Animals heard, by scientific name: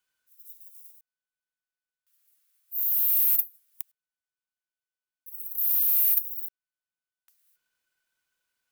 Poecilimon sanctipauli